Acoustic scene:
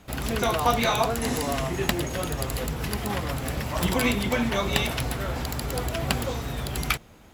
crowded indoor